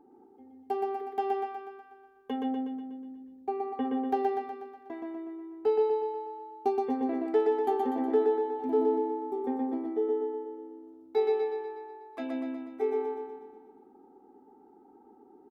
playing around and strumming a ukelele
field-recording, music, ukelele